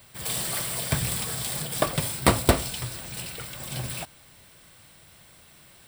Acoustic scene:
kitchen